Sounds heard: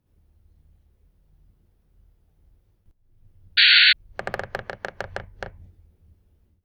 bird, wild animals, animal